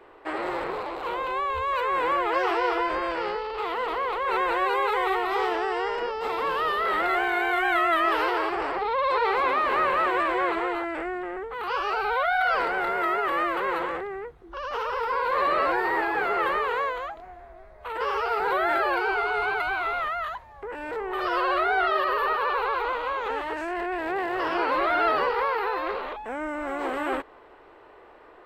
9 little ones
Our neighbors got 9 labrador retrievers yesterday, and this is what they sound like.
I think they sound more like dolphins than dogs..